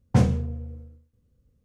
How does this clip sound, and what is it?
a percussion sample from a recording session using Will Vinton's studio drum set.